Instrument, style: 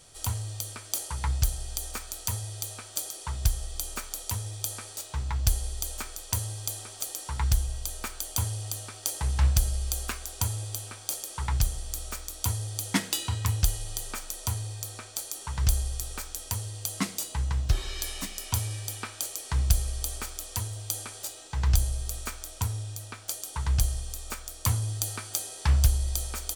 drum kit, latin